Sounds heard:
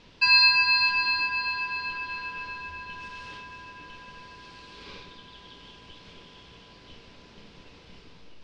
telephone, alarm